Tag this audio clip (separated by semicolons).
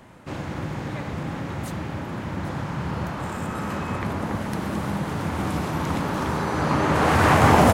CMU; Carnegie-Mellon-University; Pittsburgh; beep; boop; bus; crossing; field-recording; intersection; outdoors; signal; street; traffic; voices